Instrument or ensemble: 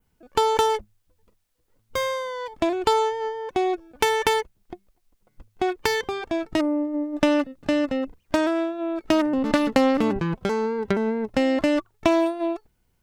acoustic guitar